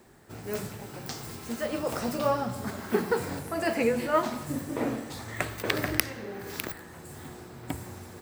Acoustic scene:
cafe